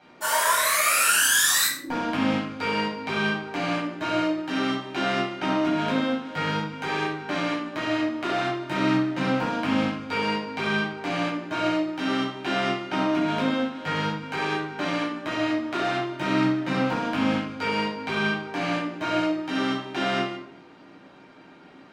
Pop Music
pop, Electric, Music, Sound